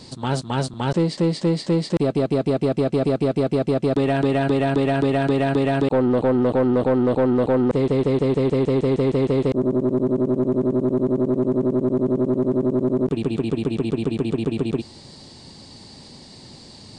04-rapping.single
mix, syllable, male, spanish, experimental, voice, rapping, random, rhythm